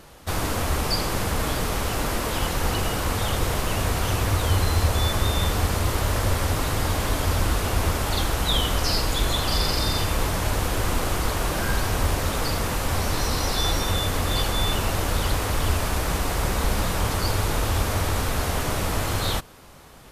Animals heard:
Dusky Flycatcher, Fox Sparrow, Mountain Chickadee, Mountain Quail, Western Tanager